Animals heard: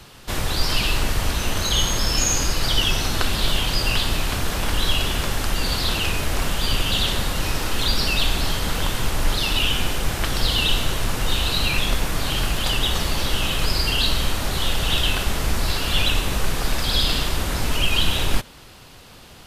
Black-throated Green Warbler, Northern Parula, Red-eyed Vireo